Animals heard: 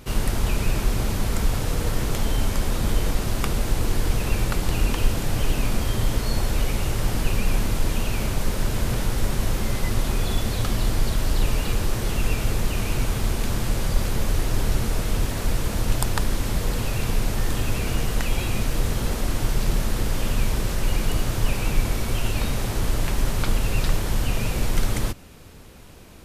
American Robin, Hermit Thrush, Ovenbird